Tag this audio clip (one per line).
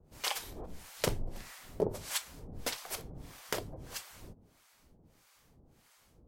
footstep
footsteps
step
steps
walk
walking